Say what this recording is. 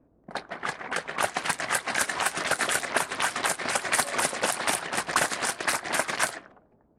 Liquid bottle shaking long
Liquid shaking sound
Liquid, bottle, can, shaking, water